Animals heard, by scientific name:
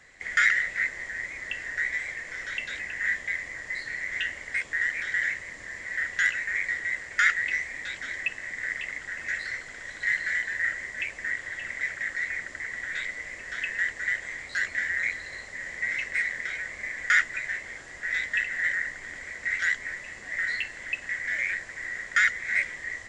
Boana bischoffi, Boana leptolineata, Physalaemus cuvieri, Sphaenorhynchus surdus